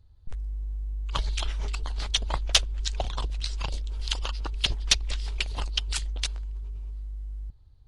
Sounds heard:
chewing and mastication